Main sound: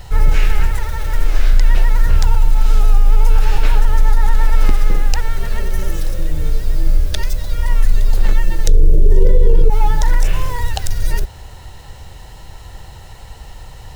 mosquito